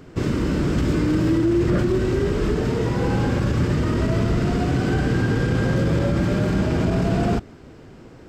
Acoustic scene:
subway